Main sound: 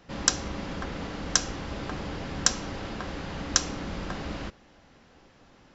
valve